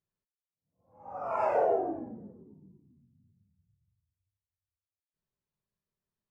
A spaceship flyby. A little doppler shift in there. A little reminiscent of a tie fighter. Shorter than version 2 and 3.